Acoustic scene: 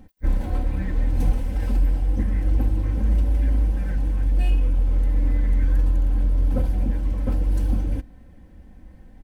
bus